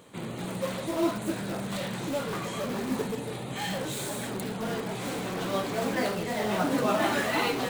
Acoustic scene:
restaurant